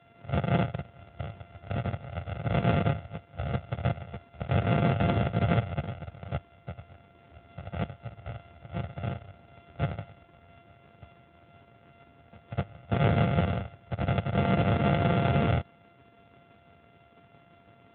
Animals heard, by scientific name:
Tettigettalna mariae